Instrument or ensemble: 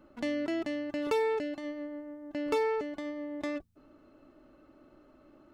acoustic guitar